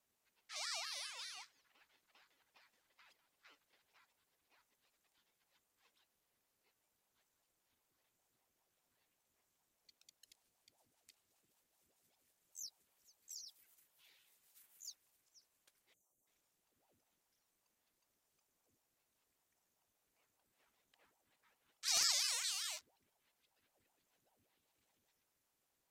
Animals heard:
Egyptian Goose, Hadada Ibis, Long-toed Lapwing, Western Yellow Wagtail